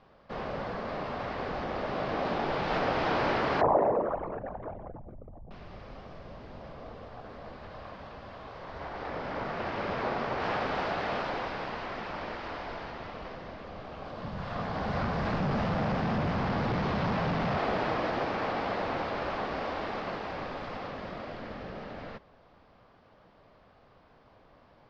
Coloane HacsaBeach 4 50
Hacsa Beach Coloane Macau